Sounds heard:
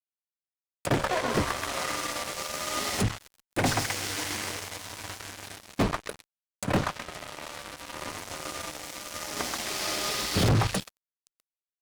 car, motor vehicle (road), vehicle